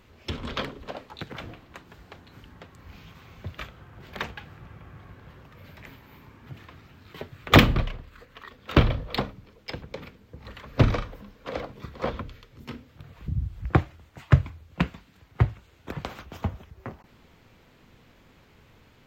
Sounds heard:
footsteps, window open close